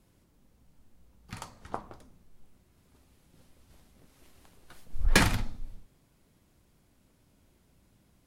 Door opening and closing.
A sound i made for a short film. Pretty clean. Made with Zoom 4hn
clean, close, Door, field-recording, Movement, open